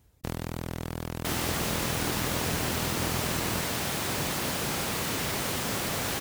Multisamples from Subsynth software.